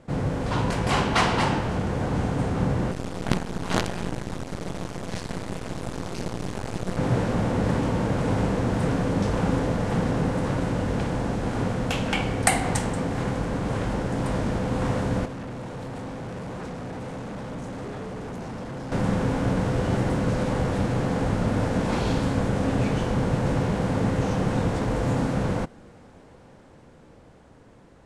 Riga International Airport, departure gate C4 XY 23.02.16
Waiting for a departure at the gate C4 of Riga's International Airport.
Made with Roland R-26's XY mics.
Airport, ambience, Atmosphere, Field-Recording, Latvia, People, Riga